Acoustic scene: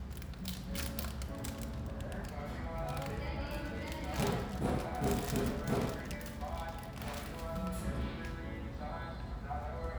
restaurant